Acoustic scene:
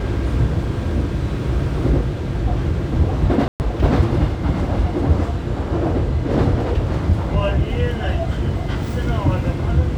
subway